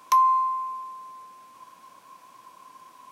Recorded on an iPad from a musical box played very slowly to get a single note. Then topped and tailed in Audacity.
single-note, pitch-c6